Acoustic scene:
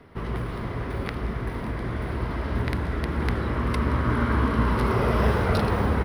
residential area